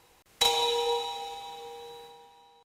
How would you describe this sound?
Microphone inside of 5 Gallon Glass Water Bottle.
Bottle struck from the out side.
rubber, glass, handle, water, bottle